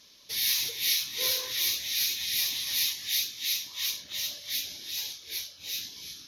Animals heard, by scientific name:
Dorisiana noriegai